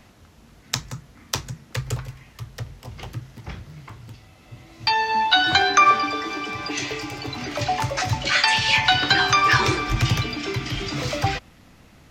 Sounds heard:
keyboard typing, phone ringing